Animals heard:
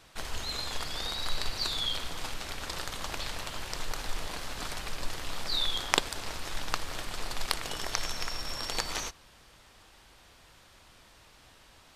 Black-throated Green Warbler, Eastern Wood pewee, Pine Warbler, Red-winged Blackbird